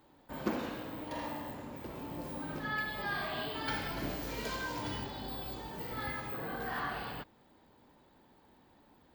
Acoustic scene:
cafe